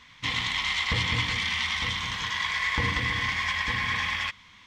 The year is 2122. You are hiding behind the winter jackets in a wardrobe while a hostile robocop is sniffing just on outside. You were paniced, but luckily the enemy passed.